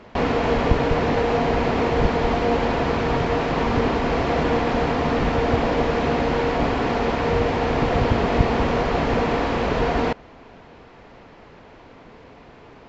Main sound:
fan